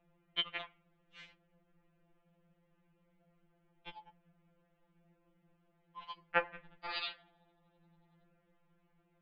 Me opening a bottle.
beer, beverage, bottle, cap, carbonated, drink, fizz, fizzy, open, opening, soda